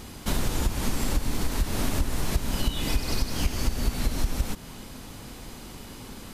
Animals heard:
Black-throated Blue Warbler, Ovenbird, Ruffed Grouse